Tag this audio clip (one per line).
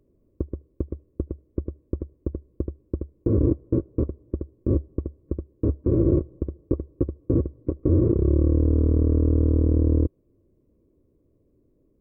cracklebox
slow-speed
speed-transformation
tombola